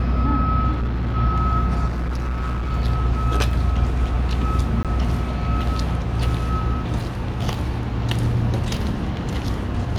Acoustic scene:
residential area